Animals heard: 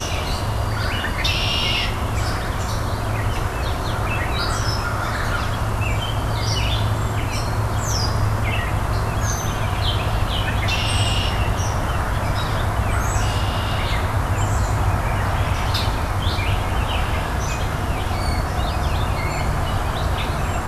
Gray Catbird, Red-winged Blackbird